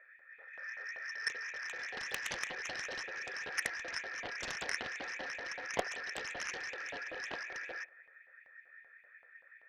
Sound of waterflow